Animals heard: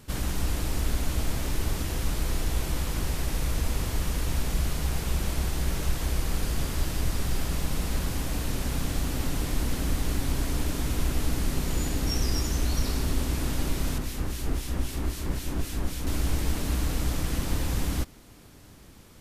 Brown Creeper